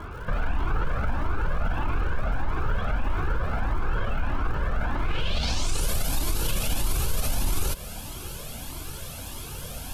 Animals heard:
Red-eyed Vireo